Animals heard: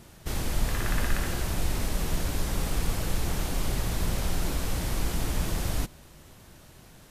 Downy Woodpecker